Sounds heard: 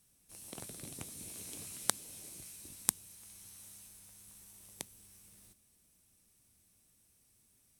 fire